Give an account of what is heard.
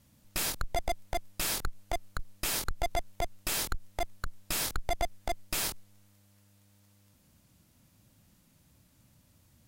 Casio pt-1 "rock 2" drum pattern
80s, retro, drumloop, casio, loop, pt1, rock